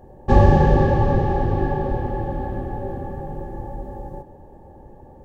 SFX Touch
Fresh SFX for game project.
Software: Reaktor.
Just download and use. It's absolutely free!
Best Wishes to all independent developers.